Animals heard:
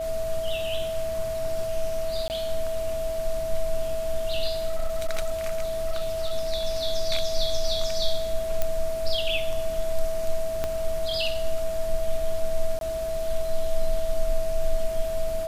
Ovenbird, Red-eyed Vireo